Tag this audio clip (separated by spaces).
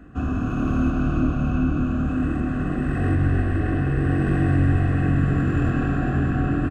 ambient creepy horror loop scary sinister spooky suspense terrifying terror thrill weird